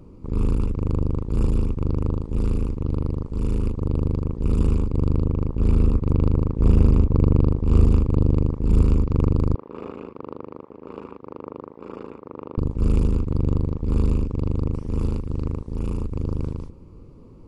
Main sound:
cat meow